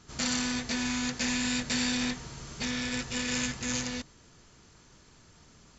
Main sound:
slide rail